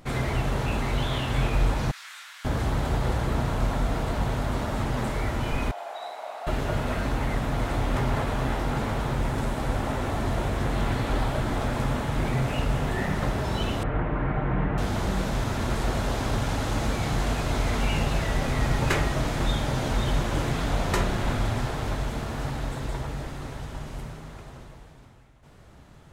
Recording by my Neumann TLM102 inside room, near opened window